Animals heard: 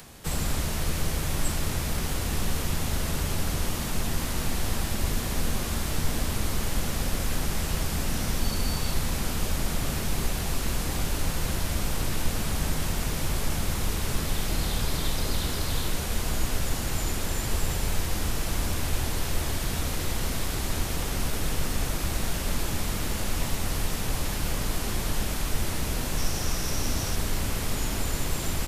Black-throated Green Warbler, Golden-crowned Kinglet, Ovenbird